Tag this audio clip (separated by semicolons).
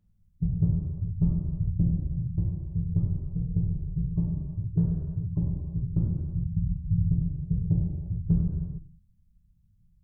heart; heartbeat; heart-beat